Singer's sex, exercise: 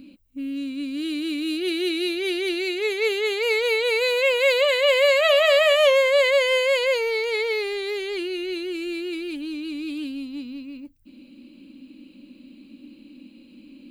female, scales